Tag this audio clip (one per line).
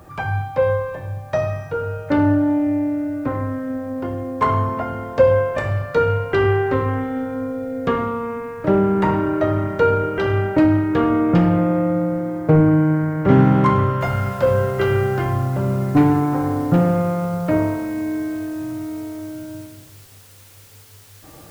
acoustic
loop
piano
sample